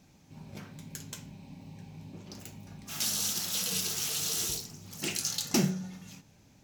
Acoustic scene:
restroom